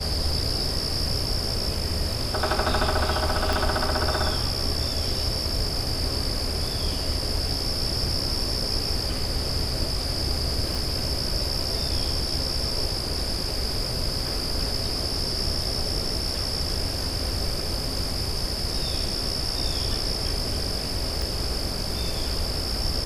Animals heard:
Blue Jay, Pileated Woodpecker